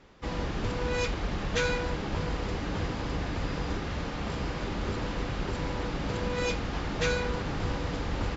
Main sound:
slide rail